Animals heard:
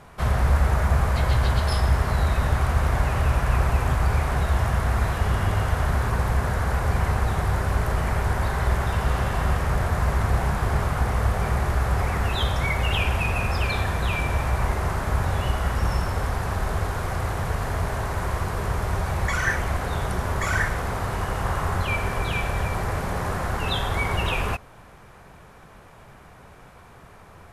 Baltimore Oriole, Hairy Woodpecker, Red-bellied Woodpecker